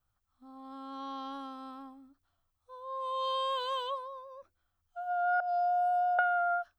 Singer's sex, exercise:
female, long tones